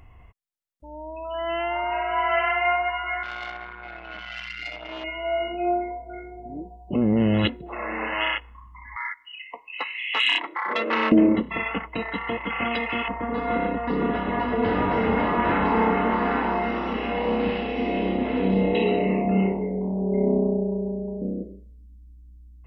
mangled guitars 3
Guitar tracked thru multiple fx recorded in logic 8 with a sm 57
guitars, distorted, mangled, processed, strange